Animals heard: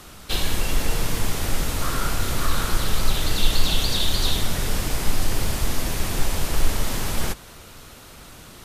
American Crow, Hermit Thrush, Ovenbird, Red-winged Blackbird